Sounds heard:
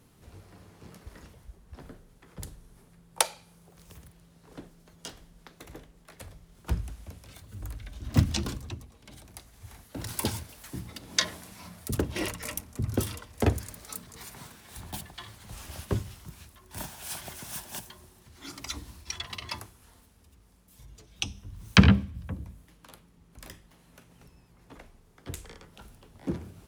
footsteps, light switch, wardrobe drawer open close